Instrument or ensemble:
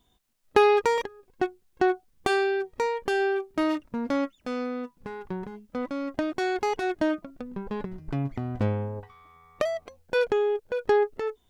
acoustic guitar